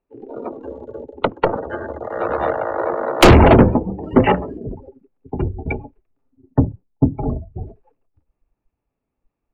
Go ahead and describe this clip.
A hydrophone field-recording of sections of ice being levered against the main body of ice in a pond.DIY Panasonic WM-61A hydrophones > FEL battery pre-amp > Zoom H2 line-in.
trosol, crack, thump, creak, field-recording, hydrophones, water, squeal, lever, groan, ice, spaced-pair